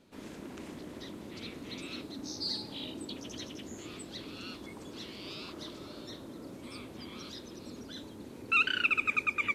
ag21jan2011t12
Recorded January 21st, 2011, just after sunset. Opens with a startled Fulvous Whistling Duck, a cameo by an American Coot about two thirds in.